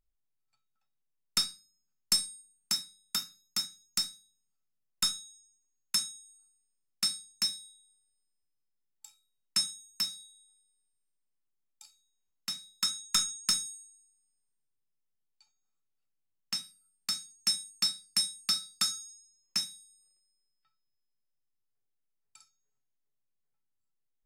Anvil & Steel Hammer
Stereo recording. Shaping and flattening a knife blade with a steel hammer on a small anvil mounted on a block of wood. Rode NT4 > FEL battery pre amp > Zoom H2 line in.